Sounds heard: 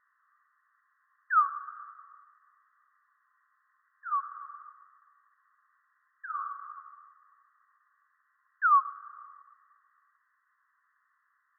animal